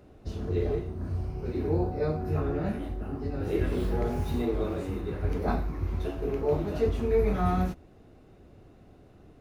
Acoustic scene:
crowded indoor